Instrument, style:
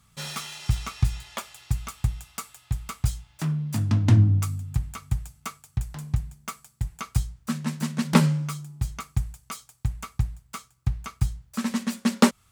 drum kit, latin